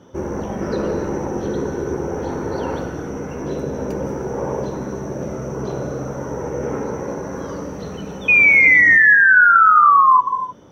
recording of a distant helicopter flyby on a lakeside setting.